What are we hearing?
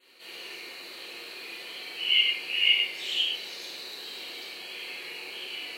Recorded in early April 2012 at about 5:00 A.M. in a rural area. I used the Handy Zoom H4N with the internal built-in microphones.
ambience, birds, crickets, early-morning, field-recording, forest, katydid, nature, nature-scape, peaceful, pleasant, serene, sound-scape, spring, woods